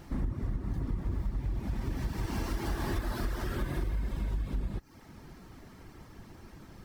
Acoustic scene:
car